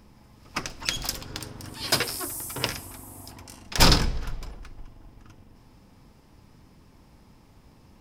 Sound of a screen door opening and closing.
door-closing, field-recording, outdoor, screen-door, summer